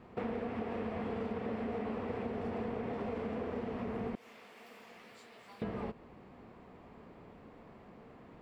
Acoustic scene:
subway